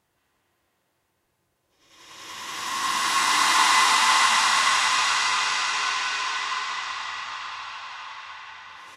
Original track has been recorded by Sony IRC Recorder and it has been edited in Audacity by this effects: Paulstretch.
creepy, demon, fear, fearful, ghost, haunted, horror, nightmare, scary, slender, survival-horor